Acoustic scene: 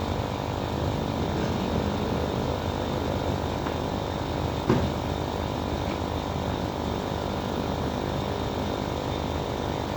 residential area